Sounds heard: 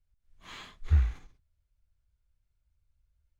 breathing, respiratory sounds